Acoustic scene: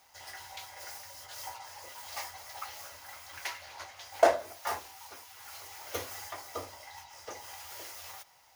kitchen